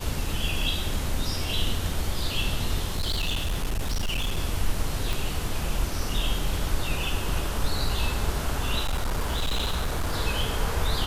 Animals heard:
Red-eyed Vireo